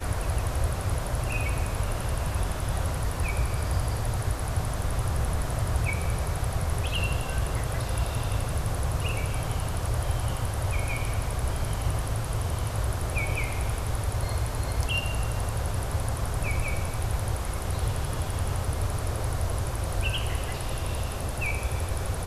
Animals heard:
Baltimore Oriole